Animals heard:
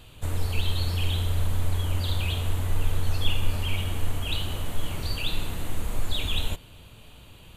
Black-and-white Warbler, Red-eyed Vireo